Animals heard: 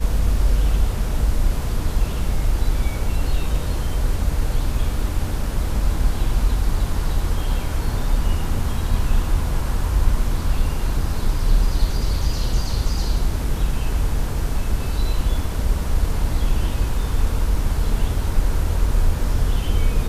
Hermit Thrush, Ovenbird, Red-eyed Vireo